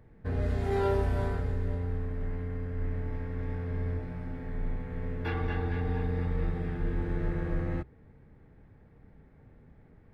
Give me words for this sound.
Slow Time Waiting Snow - Orchestra Drama Sad Mood Strings String Drone Synth Cinematic Music Surround
Film, Drone, Drama, Synth, Atmosphere, Cinematic, Ambient, Slow